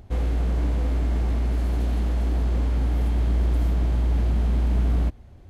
Japan Tokyo Hamamatsuchou Train Trip 1
One of the many field-recordings I made in train stations, on the platforms, and in moving trains, around Tokyo and Chiba prefectures.
October 2016. Most were made during evening or night time. Please browse this pack to listen to more recordings.
announcement, announcements, arrival, beeps, depart, departing, departure, field-recording, footsteps, Japan, metro, platform, public-transport, rail, railway, railway-station, station, subway, Tokyo, train, train-ride, train-station, train-tracks, tram, transport, tube, underground